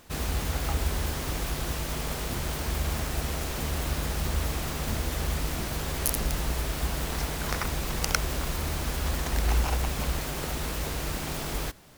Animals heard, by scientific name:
Chorthippus acroleucus